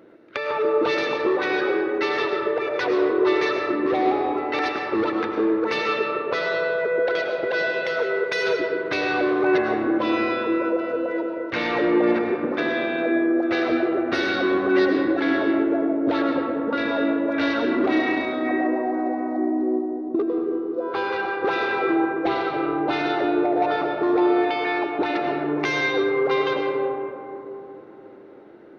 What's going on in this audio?
Wah Wah 4
Easy song, with using guitar effect Wah wah